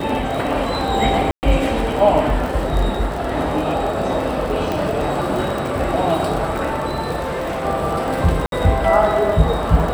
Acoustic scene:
subway station